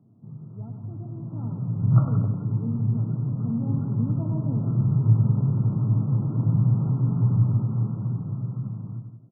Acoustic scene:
car